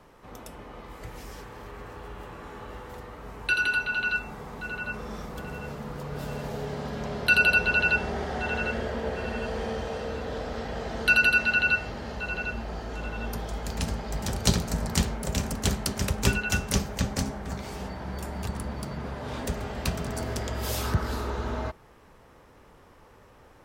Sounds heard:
keyboard typing, phone ringing